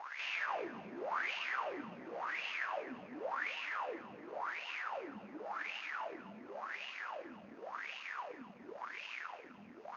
This launch is created with V-Station + some of my explosions in the package I uploaded recently. The sound is when a torpedo is launched above water, so it is much more crispier in it's sound then the other two.